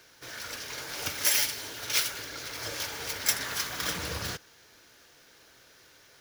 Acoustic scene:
kitchen